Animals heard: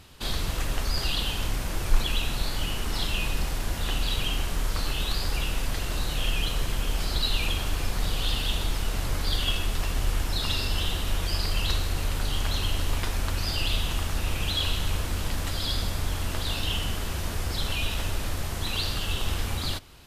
Red-eyed Vireo